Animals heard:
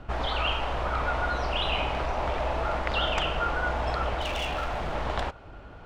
American Crow, Red-eyed Vireo